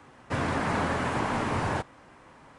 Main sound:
truck